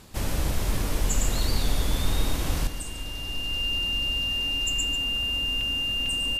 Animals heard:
Chipping Sparrow, Eastern Wood pewee, Unknown